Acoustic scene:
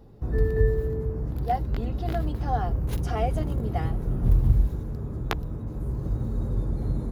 car